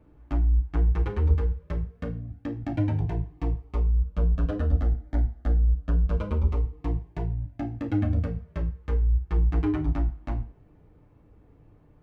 Cool Bass Loop
8-bit, awesome, chords, digital, drum, drums, game, hit, loop, loops, melody, music, sample, samples, sounds, synth, synthesizer, video